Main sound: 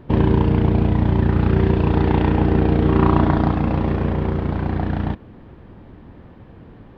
helicopter